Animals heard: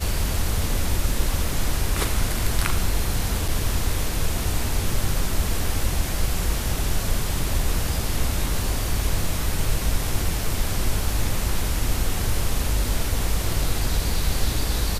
Eastern Wood pewee, Ovenbird